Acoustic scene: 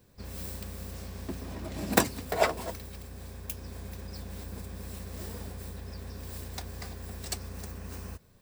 car